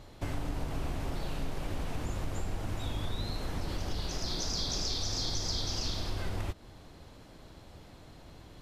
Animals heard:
Black-capped Chickadee, Eastern Wood pewee, Ovenbird, Red-breasted Nuthatch, Red-eyed Vireo